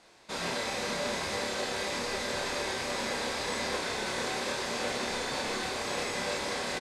seattle rain thunder 333
Rain and thunder recorded with the zoom H2 from a 4th floor apartment balcony in Seattle WA.